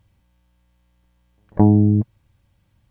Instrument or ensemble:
electric guitar